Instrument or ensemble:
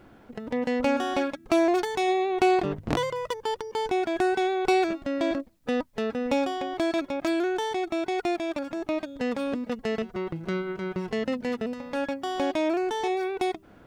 acoustic guitar